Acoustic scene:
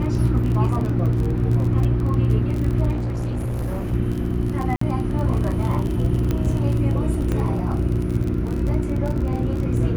subway